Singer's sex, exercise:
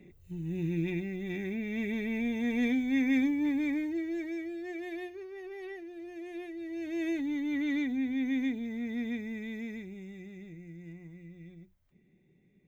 male, scales